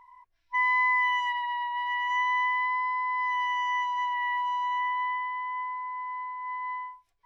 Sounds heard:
wind instrument and woodwind instrument, musical instrument, music